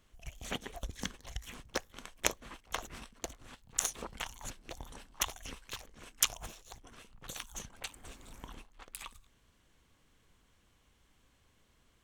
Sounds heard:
chewing and mastication